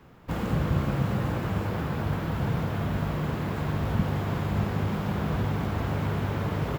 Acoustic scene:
residential area